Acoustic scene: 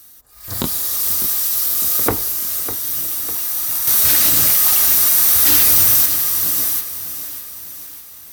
kitchen